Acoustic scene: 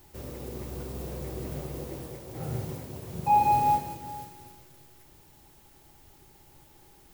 elevator